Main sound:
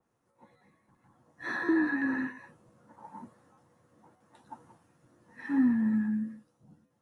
sigh